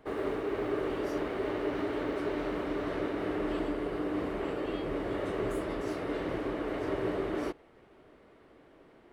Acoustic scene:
subway